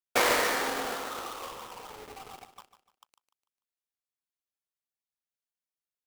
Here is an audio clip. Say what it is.
Recording of a hand dryer coming to a halt, processed with a noise limiter, rendering an abstract slow clapped reverberation
abstract, clap, filtered, reverb, shot, slap